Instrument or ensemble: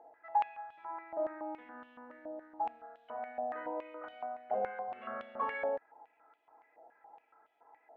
solo piano